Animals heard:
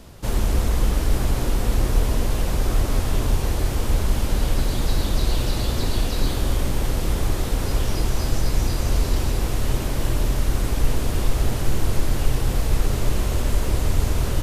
Nashville Warbler, Ovenbird